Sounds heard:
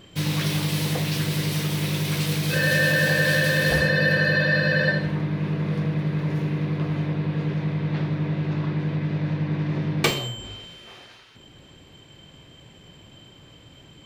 bell ringing, microwave, running water